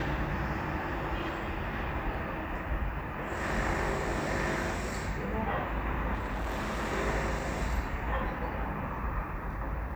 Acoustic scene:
residential area